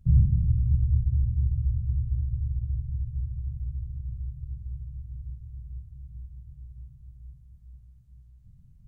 DISTANT EXPLOSION 02
The simulated sound of a faraway explosion. Example 2 of 2
boom, distant, explosion, thunder